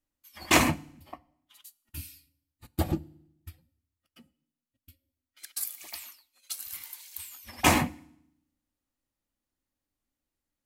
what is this
Hydraulic Suction-Sound of a Train-Toilet
"Flushing" a toilet on a train.
Airplane, Bathroom, Flush, Hiss, Hydraulic, Restroom, Suck, Suction, Toilet, Train